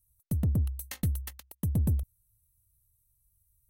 Rhythmmakerloop 125 bpm-50
This is a pure electro drumloop at 125 bpm
and 1 measure 4/4 long. A variation of loop 49 with the same name. This
time the kick gets another groove. It is part of the "Rhythmmaker pack
125 bpm" sample pack and was created using the Rhythmmaker ensemble within Native Instruments Reaktor. Mastering (EQ, Stereo Enhancer, Multi-Band expand/compress/limit, dither, fades at start and/or end) done within Wavelab.
electro, drumloop, 125-bpm